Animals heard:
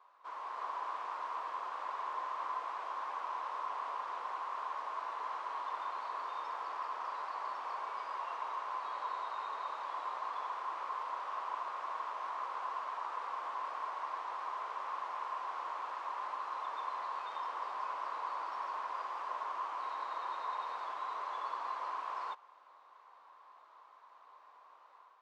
Hermit Thrush, Winter Wren